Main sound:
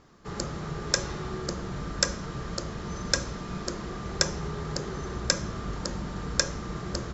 valve